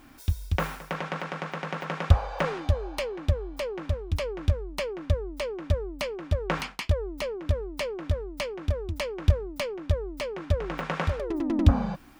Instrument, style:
drum kit, rock